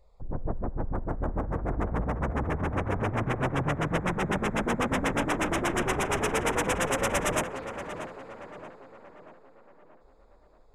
Helicopter sound made using LFO on VST synth
helicopter, LFO